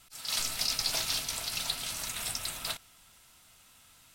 jx-fryingfish
Sound of frying a fish in a pan of oil. Taken with a mobile phone.